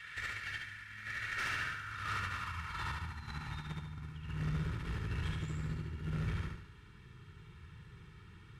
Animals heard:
Common Grackle